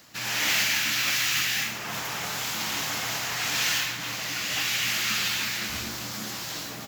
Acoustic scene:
restroom